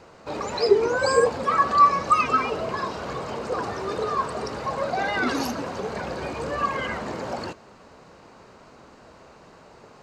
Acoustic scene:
park